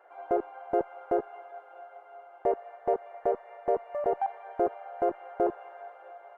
112bpm Catchy Reverb Synth Loop
A little wet synth riff I found in my loops folder. Has a bit of swing to it, loops. Made in Logic. Chords/melody part.
ambient, bounce, chord, chords, club, dance, delay, drop, echo, edm, effect, electro, electronic, fx, house, keyboard, keys, loop, melodic, melody, minimal, progression, reverb, reverby, synth, techno, trance